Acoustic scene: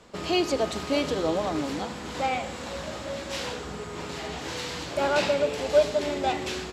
restaurant